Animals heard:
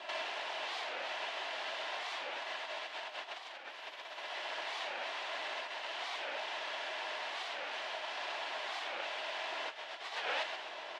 Golden-crowned Kinglet